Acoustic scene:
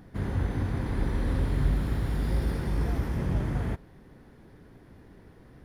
street